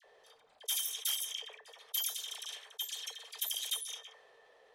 Coins Clinking
Coins and bottle caps being dropped into a glass jar